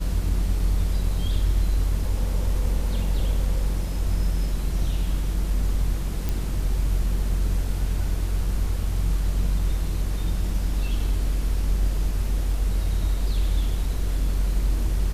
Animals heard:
Black-throated Green Warbler, Blue-headed Vireo, Winter Wren